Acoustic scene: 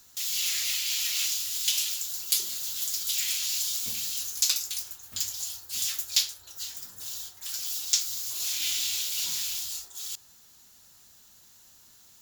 restroom